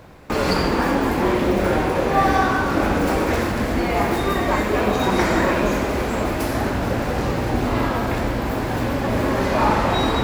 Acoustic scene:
subway station